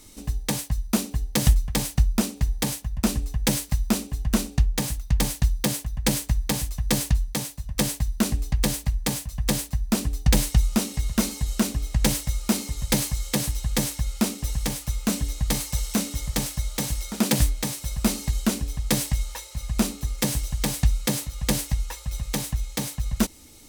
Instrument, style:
drum kit, punk